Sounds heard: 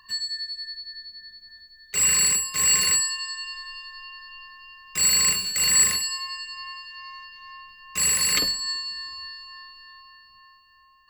telephone, alarm